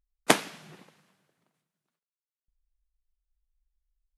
Recording of a fire arrow being shot.